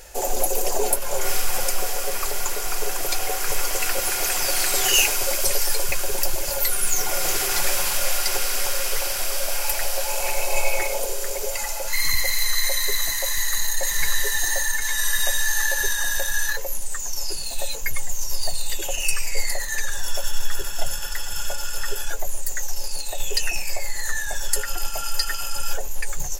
Appliances - Fridge - Portable
Portable fridge hum, turn off, hiss.
appliance, kitchen, cooler, hiss, fridge, refrigerator, hum